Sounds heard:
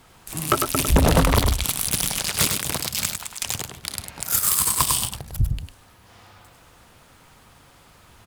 chewing and mastication